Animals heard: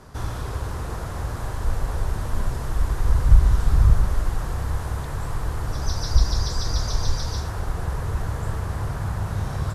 Gray Catbird, Swamp Sparrow, unidentified bird